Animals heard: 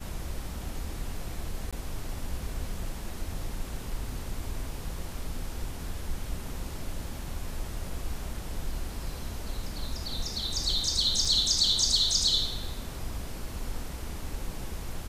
Ovenbird